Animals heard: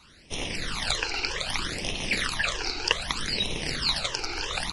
Omao, Warbling White-eye